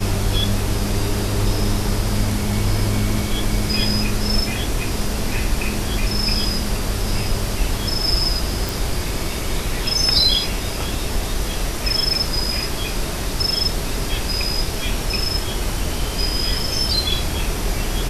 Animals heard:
Orange-billed Nightingale-Thrush